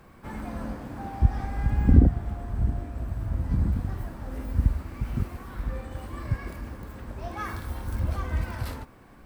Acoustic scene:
park